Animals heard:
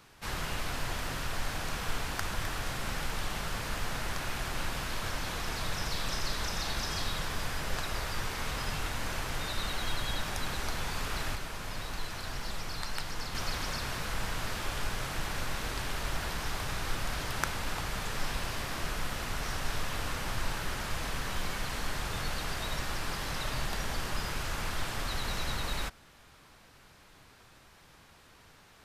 Black-capped Chickadee, Ovenbird, Winter Wren